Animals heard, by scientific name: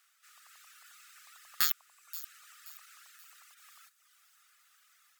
Poecilimon zimmeri